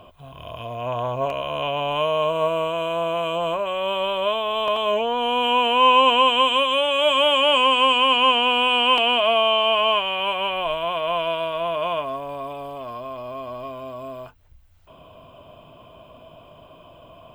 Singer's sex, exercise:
male, scales